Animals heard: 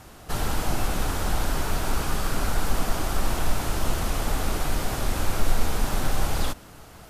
Ovenbird